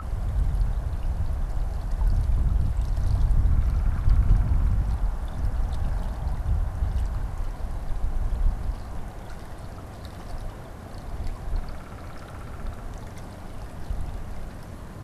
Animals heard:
Downy Woodpecker